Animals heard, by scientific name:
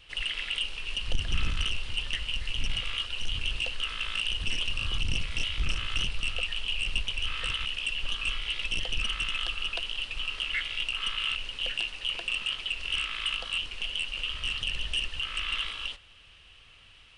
Boana bischoffi, Scinax perereca, Sphaenorhynchus surdus